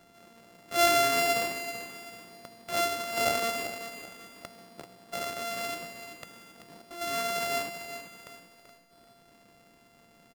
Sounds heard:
cat, domestic animals and pets, animal